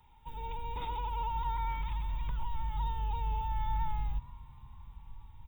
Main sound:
mosquito